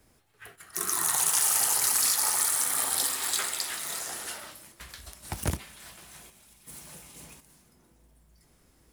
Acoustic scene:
restroom